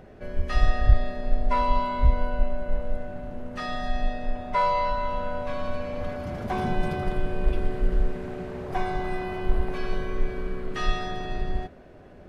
bell tower(isolated)
A quick recording of the bell tower chiming on the hour at Ball State University (added by AJH)
ball, state, bsu, university, bell, tower